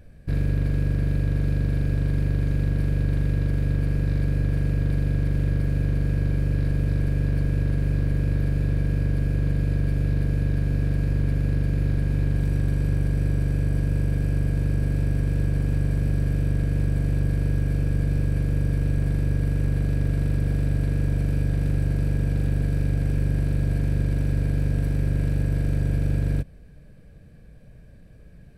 Refreg Start - long -stop
An old refrigerator starts, working and stops.